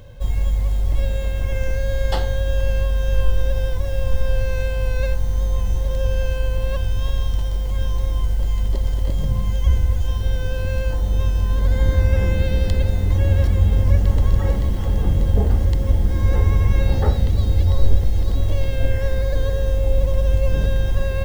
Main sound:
mosquito